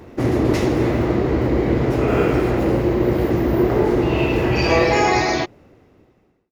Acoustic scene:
subway station